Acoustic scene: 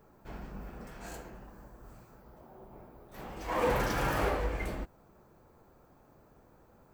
elevator